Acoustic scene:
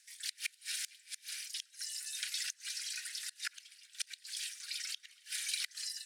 kitchen